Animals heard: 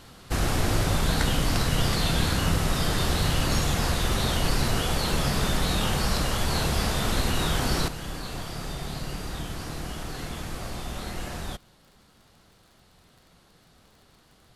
Rufous-breasted Wren